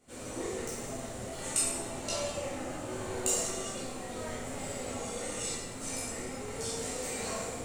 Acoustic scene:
restaurant